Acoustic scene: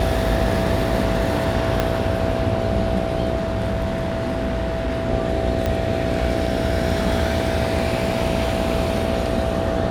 street